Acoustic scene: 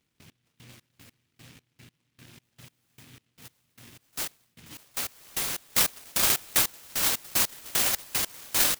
restroom